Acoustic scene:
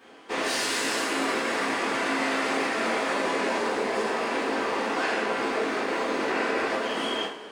street